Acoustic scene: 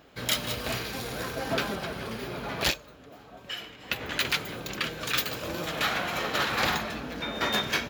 restaurant